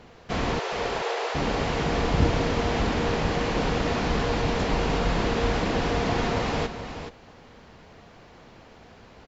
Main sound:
fan